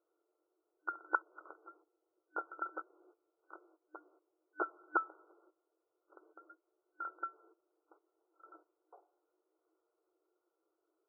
Hitting a glass bottle with drum sticks. This is the manipulated file.